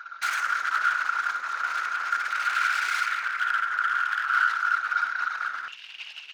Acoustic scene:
street